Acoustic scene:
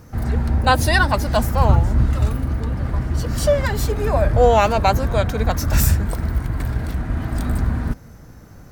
car